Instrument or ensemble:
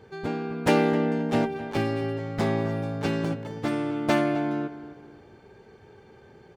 acoustic guitar